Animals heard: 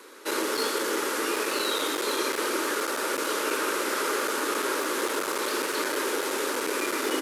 unidentified bird